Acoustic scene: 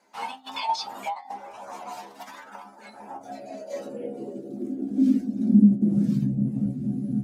elevator